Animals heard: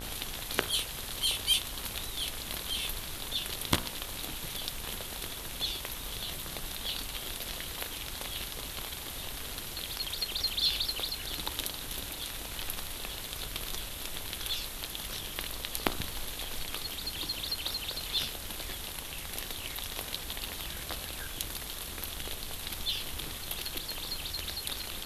Eurasian Skylark, Hawaii Amakihi